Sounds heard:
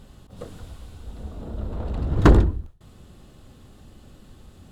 subway and metro and underground, rail transport, vehicle